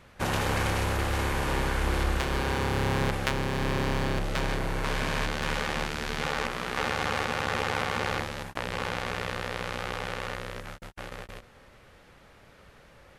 Sci-Fi - Effects - Interference, drone, noise 02
ambience, buzz, buzzing, charging, cinematic, circuits, drone, electricity, engine, field-recording, fuse, futuristic, hum, interface, interference, neon, noise, power, sci-fi, scifi, sfx, Sound-design, Sound-Effect, soundscape, space, spaceship, swoosh, transition, ui, whoosh